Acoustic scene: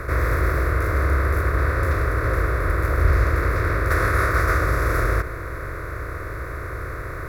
residential area